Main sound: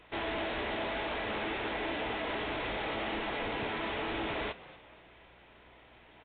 fan